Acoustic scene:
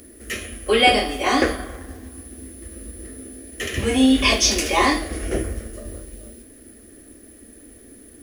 elevator